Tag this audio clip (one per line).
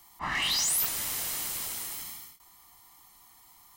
electronic
power-up